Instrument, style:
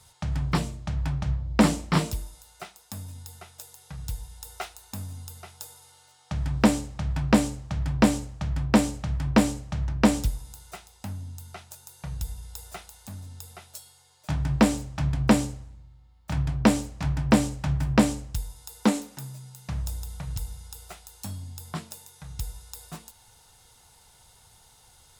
drum kit, latin